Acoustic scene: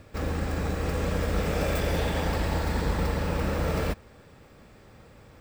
car